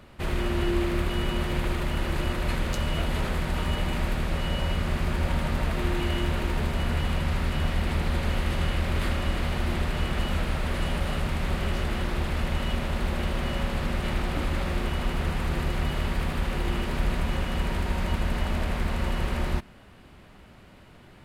AMB Paris Street Construction Dec 2014 4pm OKM Nagra
Noisy Construction Site in a little street in Paris 18th arr.
OKM Soundman binaural recording
Ambience, City, Construction, Machine, Noise, Paris, Street, Traffic, Truck, Trucks